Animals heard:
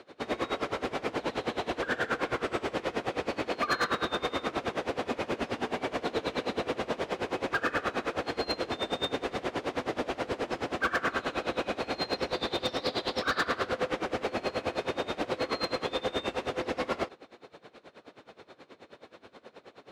Black-capped Chickadee, Common Yellowthroat, Red-bellied Woodpecker